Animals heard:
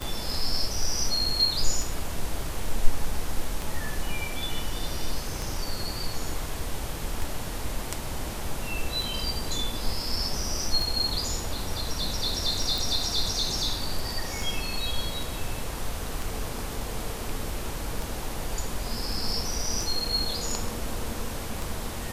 Black-throated Green Warbler, Hermit Thrush, Ovenbird